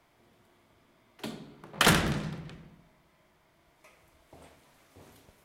Door OPEN CLOOSE
Door Open Close
Close, Open